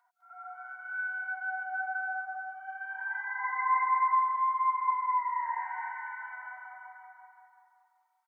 howl processed sound